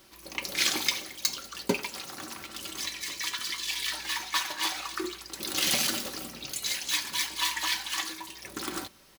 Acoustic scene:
kitchen